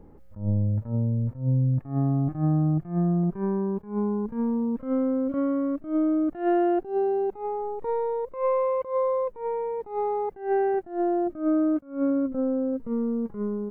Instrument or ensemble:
electric guitar